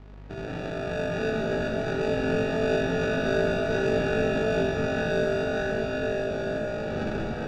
One in a small series of chords and notes from a digital synthesizer patch I made. A little creepy perhaps with some subtle movement to keep things interesting.